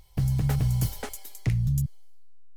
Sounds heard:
drum kit, percussion, musical instrument, music